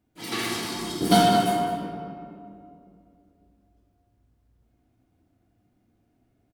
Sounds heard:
dishes and pots and pans, domestic sounds and home sounds